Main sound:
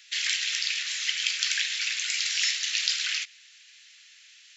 pump